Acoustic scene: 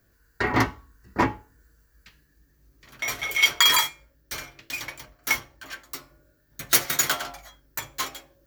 kitchen